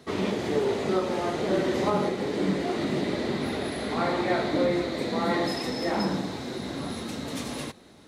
London Underground- Tower Hill tube station ambience
The general ambience of a London tube station: train arriving and departing, and plenty of people. Recorded 17th Feb 2015 at Tower Hill tube station with 4th-gen iPod touch. Edited with Audacity. Shortened version also available.
ambiance, ambience, announcement, arrive, circle, circle-line, depart, district, district-line, field-recording, london, london-underground, metro, mind-the-gap, people, station, subway, talk, tower-hill, train, tube, tube-station, tube-train, underground, voice